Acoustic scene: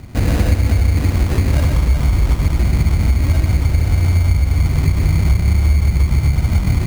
park